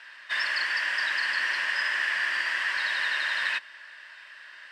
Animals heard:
Winter Wren